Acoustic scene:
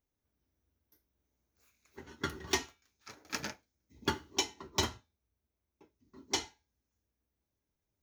kitchen